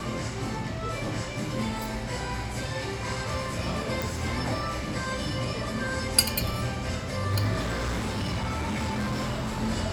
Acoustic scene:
cafe